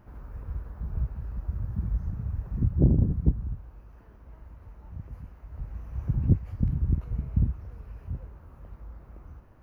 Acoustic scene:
park